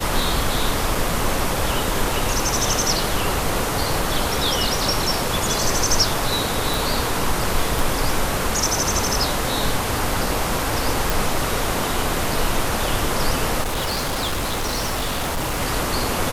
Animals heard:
Dusky Flycatcher, Mountain Chickadee, Western Tanager